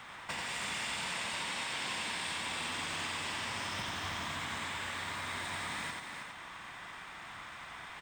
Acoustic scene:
street